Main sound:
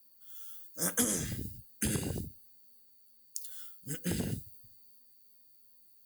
throat clearing